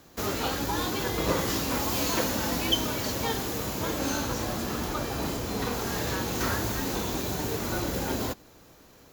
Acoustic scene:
restaurant